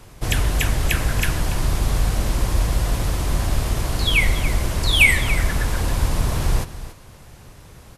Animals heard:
Northern Cardinal